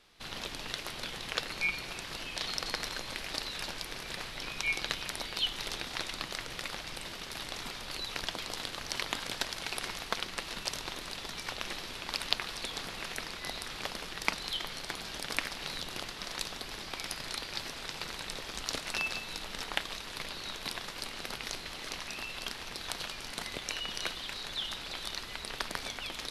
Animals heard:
Iiwi